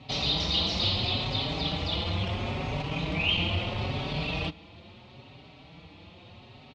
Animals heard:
Black-and-white Warbler, Great Crested Flycatcher, Ovenbird, Red-eyed Vireo